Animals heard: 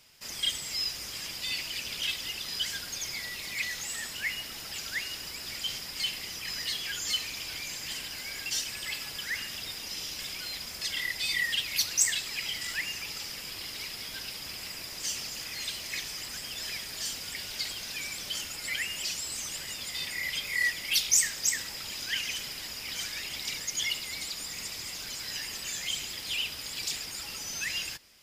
Gray-backed Camaroptera